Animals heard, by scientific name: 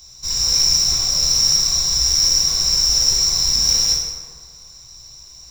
Physalaemus cuvieri